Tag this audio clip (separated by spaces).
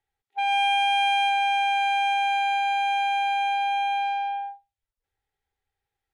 alto G5 good-sounds multisample neumann-U87 sax single-note